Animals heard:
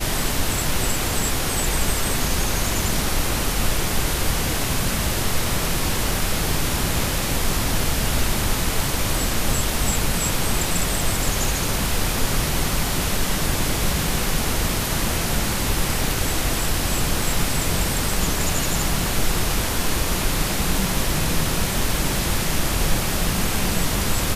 Golden-crowned Kinglet